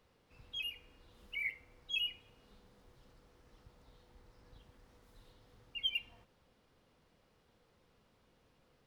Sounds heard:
bird vocalization and bird call and bird song, bird, wild animals, animal